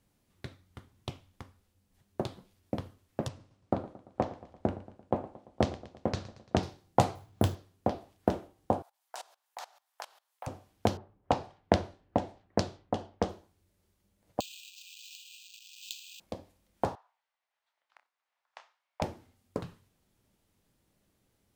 Various shoes and rhythms of walking, although they do sound somewhat artificial